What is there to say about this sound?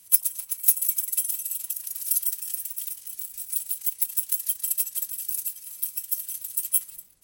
Rattling keys sound (from left to right)
The sound of rattling keys recorded in stereo.
Recorded with Zoom H1 built in microphones.
No eq or any other effect applied.
Enjoy!